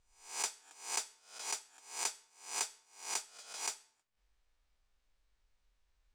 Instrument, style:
drum kit, hiphop